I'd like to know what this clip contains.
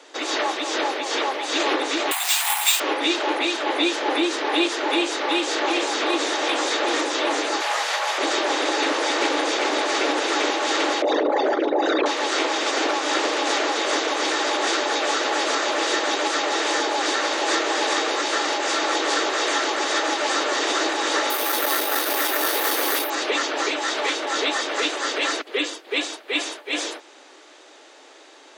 hanstimm MACHINE sound IMPROV
I love being contrained by minimalistic restraints when improvising. I was enjoying hanstimm's machine sounds so , using only the loop function of this site, I made an improvisation using his 'machine' pack.
hanstimm, machine, improv, minimal